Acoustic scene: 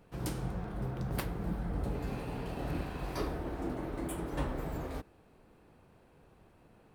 elevator